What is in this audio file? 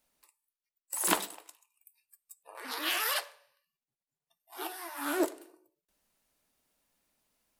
A sound I made for when the player exits enters and exits their inventory. Recorded using a ZoomH1 and edited in Adobe Audition.